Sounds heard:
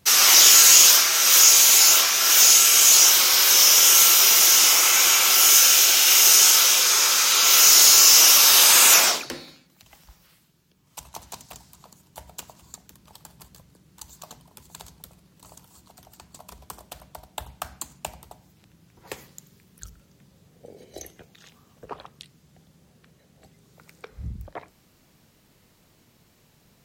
keyboard typing, vacuum cleaner